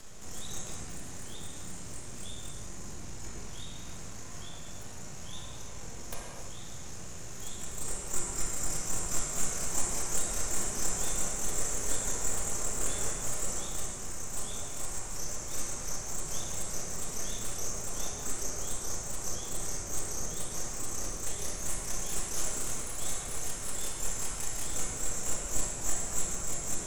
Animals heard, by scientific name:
Pholidoptera aptera